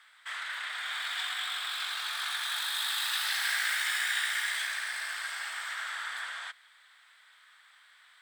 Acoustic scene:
street